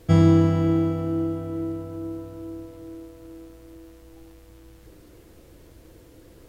Yamaha acoustic guitar strummed with metal pick into B1.
guitar, 6th, acoustic, amaha, chord